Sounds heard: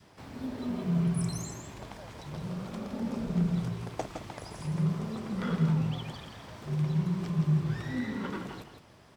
bird, wild animals, animal